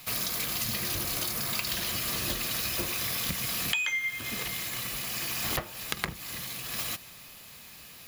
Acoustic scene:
kitchen